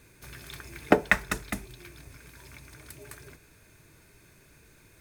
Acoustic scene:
kitchen